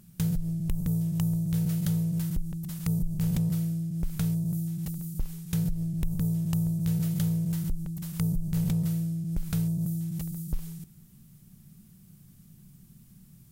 lo-fi idm 3
beat distrutti e riassemblati , degradazioni lo-fi - destroyed and reassembled beats, lo-fi degradations
clavia, dubstep, g2, hop, idm, minimal, modular, nord, trip